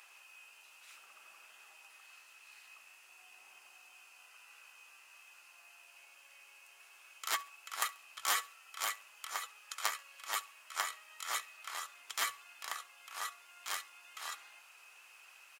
I scratch the microphone.